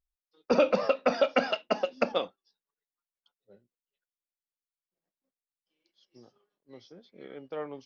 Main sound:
cough